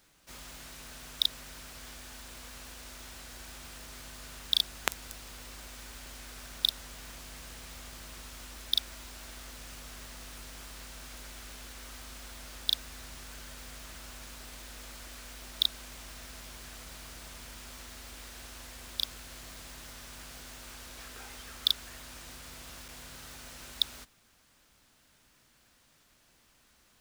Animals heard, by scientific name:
Eugryllodes pipiens